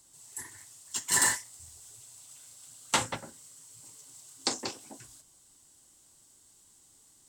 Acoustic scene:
kitchen